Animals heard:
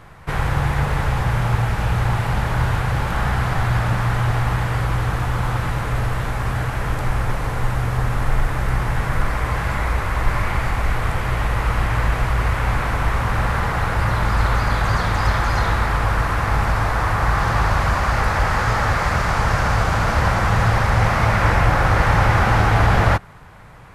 Ovenbird